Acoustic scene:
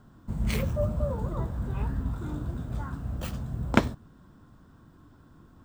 park